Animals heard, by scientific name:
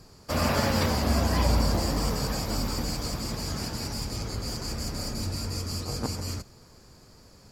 Cicada orni